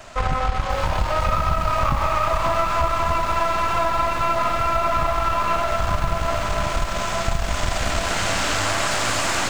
Morning call to prayer in Cairo, Egypt. Zoom H1 hand-held recorder.